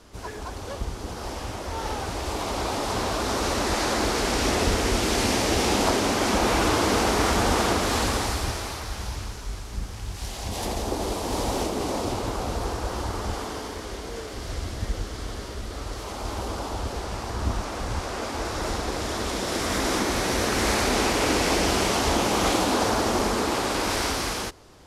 EndlessOcean-VeniceBeach-Loop
Venice Beach, California. The Pacific Ocean shortly before sundown. This sound can seamlessly loop. This was recorded in mono very close to the water with a dynamic microphone. See my other EndlessOcean file for waves more distant.
splashes, surf, sea, coast, ambient, ocean, shore, loop, nature, birds, seagulls, crest, waves, relaxing, sand, beach, mellow, spray, water, rumble, crashing